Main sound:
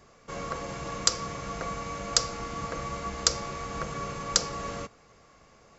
valve